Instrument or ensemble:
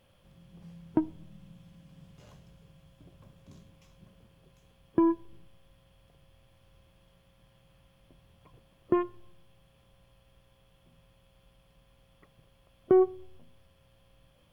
electric guitar